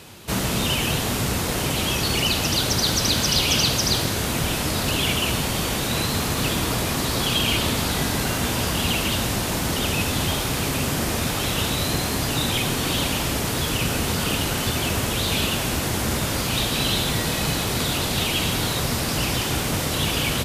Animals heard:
Eastern Wood pewee, Ovenbird, Red-eyed Vireo, Wood Thrush